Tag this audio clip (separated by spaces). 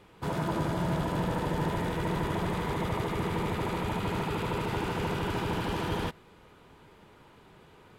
ambient artificial blast drone game long noise rocket space